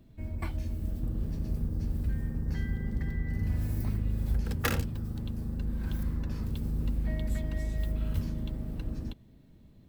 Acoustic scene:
car